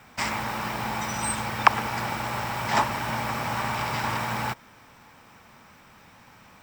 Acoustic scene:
elevator